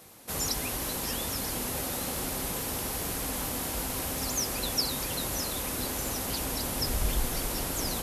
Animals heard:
Warbling White-eye